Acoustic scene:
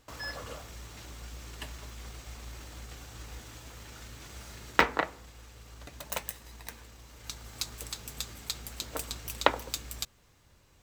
kitchen